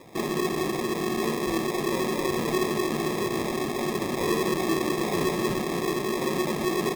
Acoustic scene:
park